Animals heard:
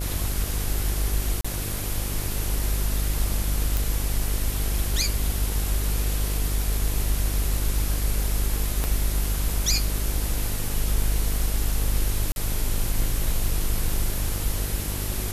Hawaii Amakihi